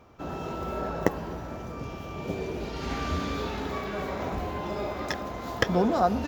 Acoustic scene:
crowded indoor